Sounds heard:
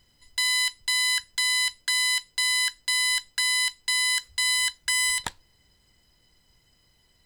alarm